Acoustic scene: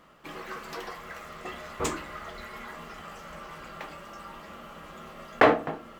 restroom